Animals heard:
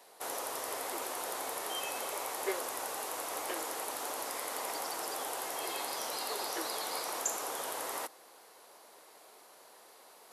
Common Yellowthroat, Eastern Kingbird, Northern Cardinal, Wood Thrush